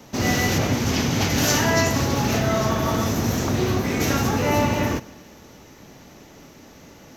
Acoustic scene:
crowded indoor